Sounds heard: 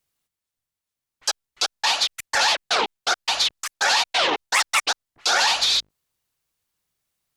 scratching (performance technique), musical instrument, music